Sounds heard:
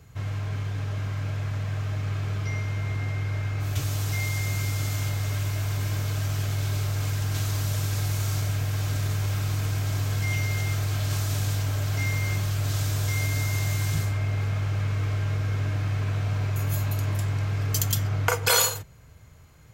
cutlery dishes, phone ringing, running water